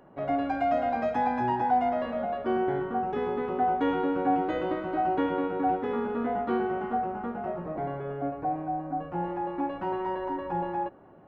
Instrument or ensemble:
solo piano